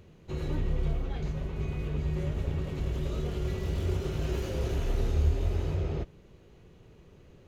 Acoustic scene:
bus